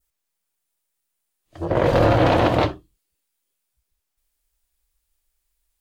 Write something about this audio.
15 odsunuti zidle
Move the chair.
skola, push, school, odsunout, move, pushing, posunout, classroom, class, chair, zidle